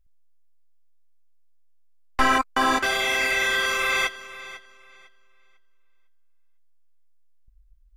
A quick little soundbite representing a victory or triumph. Created using free tools in GarageBand.